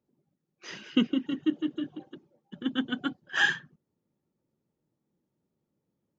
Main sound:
laughter